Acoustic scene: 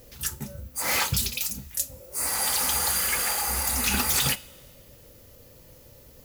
restroom